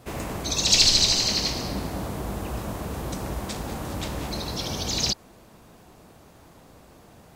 The typical sound of spring, or so I think. A chaffinch in town. Recorded in the middle of march, early in the morning, with the AT 835 ST microphone into the Shure FP-24 preamp and all that into a R-09HR recorder.
birdsond, spring, chaffinch, springtime, field-recording